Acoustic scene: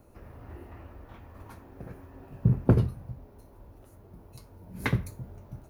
kitchen